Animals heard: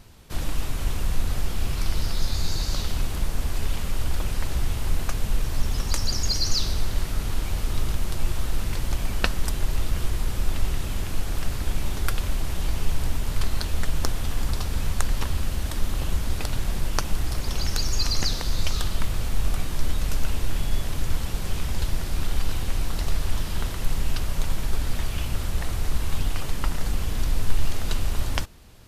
Chestnut-sided Warbler